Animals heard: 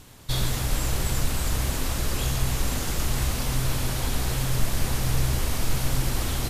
Blackburnian Warbler, Ovenbird